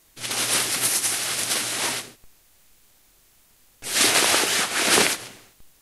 Clothing Rustle Cotton
jacket, foley, cloth, rustle, Nylon, clothing, clothes, dressing, cotton, acrylic, movement, handle